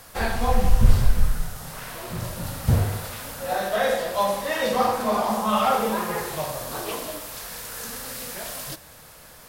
At the Swim Center, in the showers
Im Schwimmbad, in der Herrendusche
Dans une piscine intérieure, dans la douche
In una piscina coperta, sotto la docchia
En una piscina cubertina, bajo la ducha